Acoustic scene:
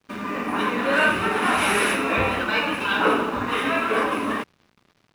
cafe